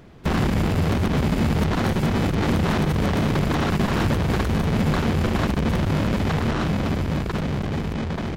Sound of some kind of digital sonic fiery destruction. Imagin the end of the world through a nuclear explosion. Made using extreme settings on some filters. For the EarthWaterFireWind contest.
armageddon, destruction, digital, fire, nuclear